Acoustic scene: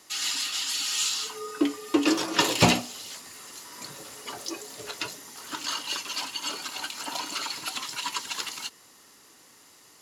kitchen